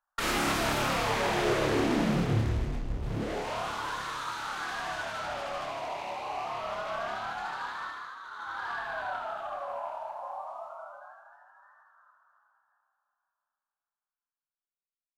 awful scraping v18o
An awful scraping that disappears with a diffuse whirring sound. Special effect for movies and games.
awful, brake, dreadful, hard, metallic, noise, pitched, scrape, scratch, screech, sharp, terrible, whirr